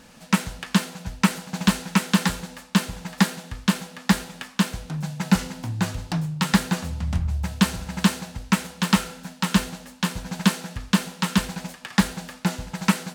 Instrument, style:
drum kit, neworleans